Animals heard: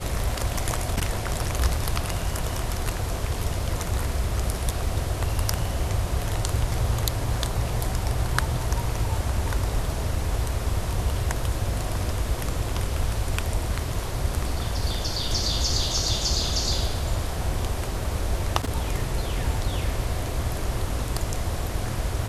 Northern Cardinal, Ovenbird